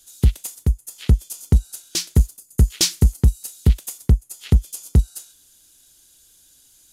house drum sample